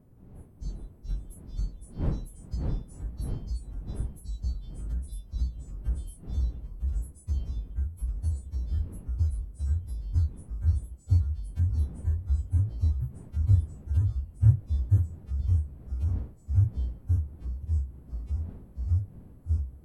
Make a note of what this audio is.
minimal-fullrange
One full octave of a messed up bass synth thing. Used LFO and a low-pass filter.
lfo, tech, loop, minimal, bass, synth